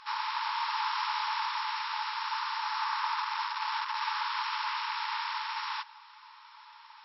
Waves, big. 30m distance off axes
Big waves at 30m distance (microphone off axes)
Beach, Greece, Sea, Waves